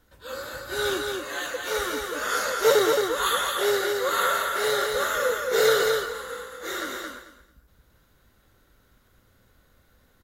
Fast Breathing
Part of Screaming/Vocal horror pack. Might be useful for a horror game of some sort, or for after a running scene.